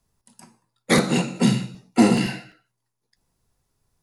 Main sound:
throat clearing